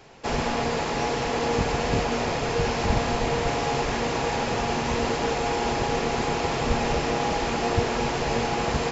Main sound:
fan